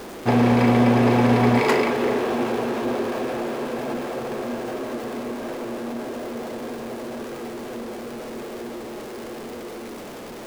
etl exhaust Fan 24-96
An exhaust fan, with on and off switch.
ventilation, electronic, mechanical, motor